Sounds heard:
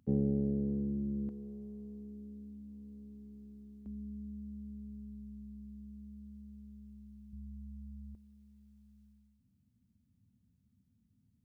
bass guitar, guitar, plucked string instrument, musical instrument, music